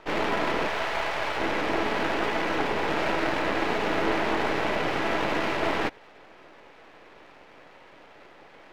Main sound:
fan